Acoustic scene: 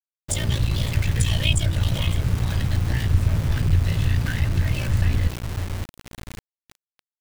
car